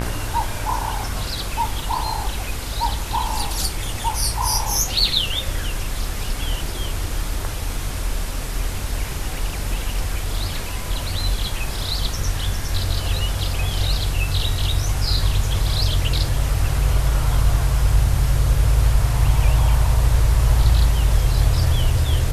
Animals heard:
Brimstone Canary, Ring-necked Dove